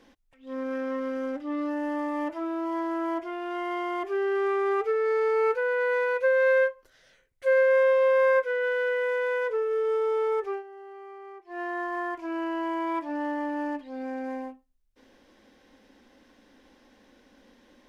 Flute - C major - bad-tempo-staccato
Part of the Good-sounds dataset of monophonic instrumental sounds.
instrument::flute
note::C
good-sounds-id::6995
mode::major
Intentionally played as an example of bad-tempo-staccato
scale, Cmajor, neumann-U87, flute, good-sounds